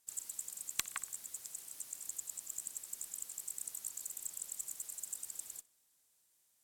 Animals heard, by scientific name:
Decticus albifrons